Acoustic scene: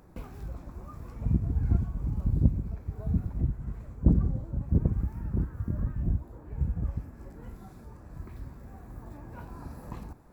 residential area